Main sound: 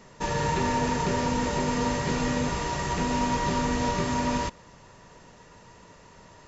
slide rail